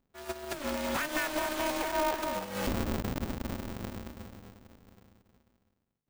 W.I.O.dubstep loop007
dubstep, drums, drum, synthesizer, electro, bass, synth, loop